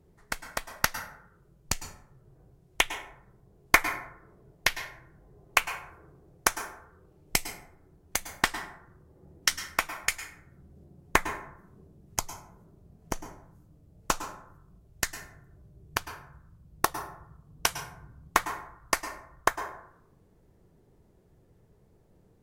various clapping, various clapping counts.
clap, clapping